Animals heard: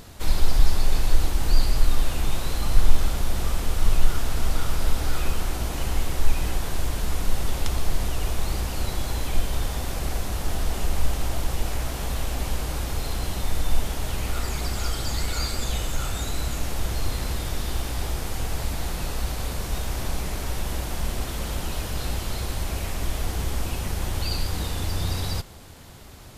Black-and-white Warbler, Black-capped Chickadee, Chestnut-sided Warbler, Eastern Wood pewee